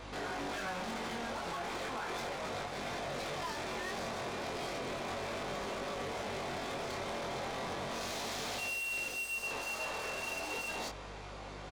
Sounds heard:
subway and metro and underground, rail transport, vehicle